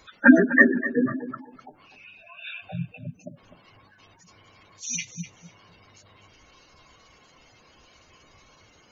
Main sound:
cough